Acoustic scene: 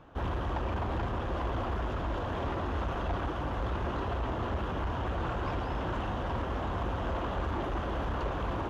park